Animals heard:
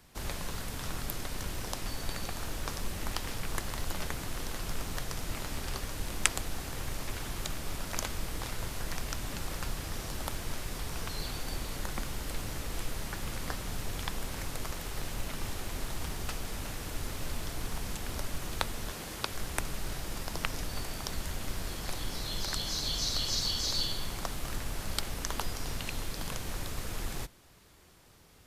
Black-throated Green Warbler, Blue-headed Vireo, Ovenbird